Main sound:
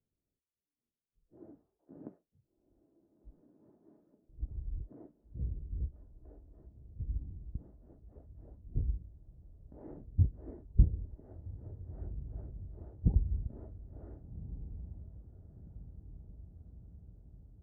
sniff